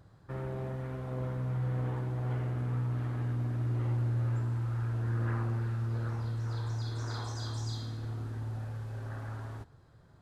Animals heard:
Black-capped Chickadee, Ovenbird